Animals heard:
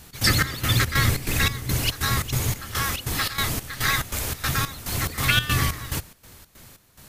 Egyptian Goose